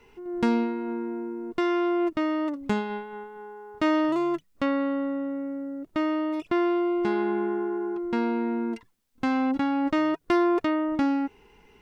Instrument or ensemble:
acoustic guitar